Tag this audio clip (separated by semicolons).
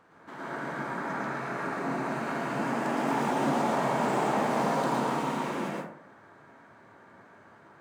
street; passing; traffic; by; ambiance; city; road; cars